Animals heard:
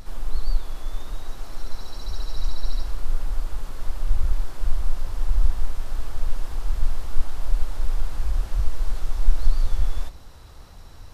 Eastern Wood pewee, Pine Warbler